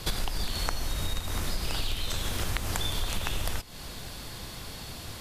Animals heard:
Black-capped Chickadee, Red-eyed Vireo